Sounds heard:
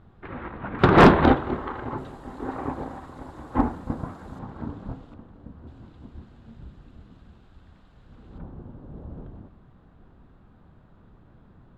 thunder, rain, water, thunderstorm